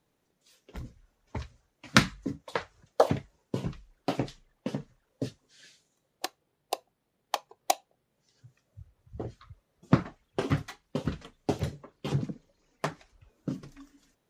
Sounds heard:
footsteps, light switch